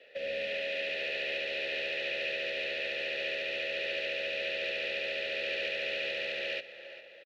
CONTACT MIC BOILING SAUCE 01
Contact mic placed on a pot full of boiling tomato sauce.
contact, liquid, sauce